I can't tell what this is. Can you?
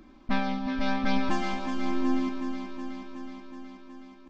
A short little fanfare, of sorts. Can be used for a level-up sound or notification. Made using AudioSauna.